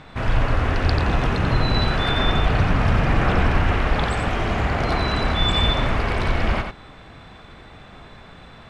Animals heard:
Black-capped Chickadee